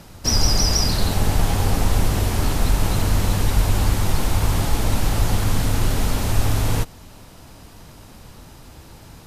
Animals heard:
Red Crossbill, Yellow-rumped Warbler